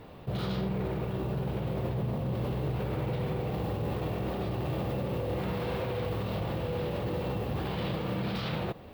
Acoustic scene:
elevator